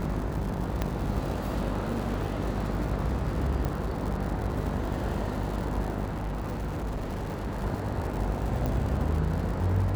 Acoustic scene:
street